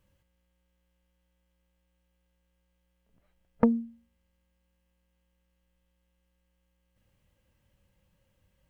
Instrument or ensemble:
electric guitar